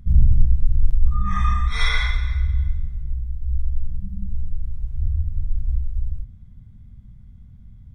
s egg drop soup
Low frequency musical sequence with high frequency processed information.